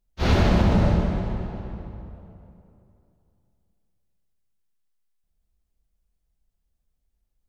A more spine-tingling sound intended to make audiences cringe more intensively at something.
jump, low, wince, startle, cringe, horror, scare, emphasis, stinger, hit